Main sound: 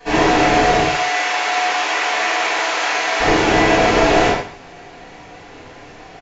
fan